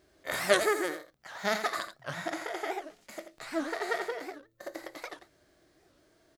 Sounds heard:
laughter, human voice